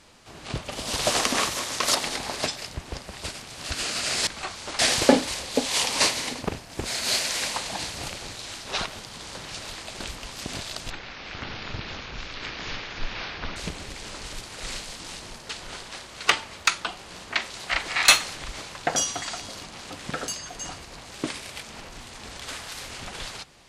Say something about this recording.
Taking out the trash with the DS-40 recording.
field-recording, garbage, trash